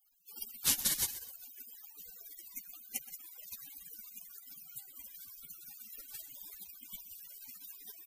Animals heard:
Wood Thrush